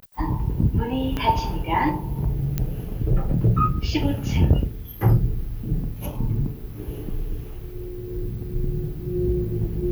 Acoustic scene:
elevator